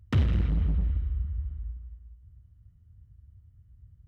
Climactic Boom
Created from some mash up and distortion of a bass drum sound. Good for climactic scenes in movies or songs.